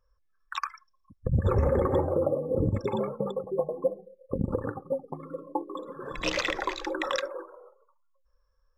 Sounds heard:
gurgling, water